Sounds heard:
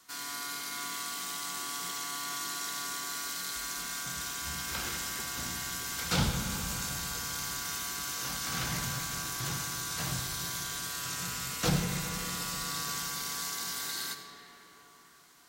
door open close, running water